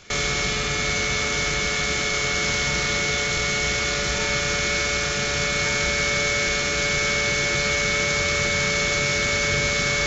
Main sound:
pump